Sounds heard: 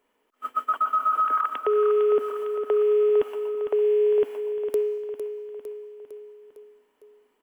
telephone, alarm